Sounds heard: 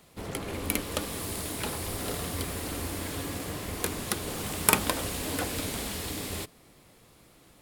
frying (food), domestic sounds and home sounds